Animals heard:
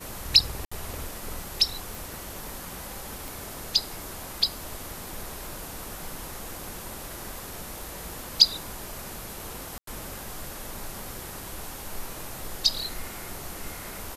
Clark's Nutcracker, Rock Wren